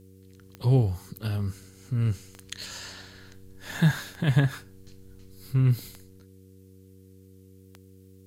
AS060822 Shame
voice of user AS060822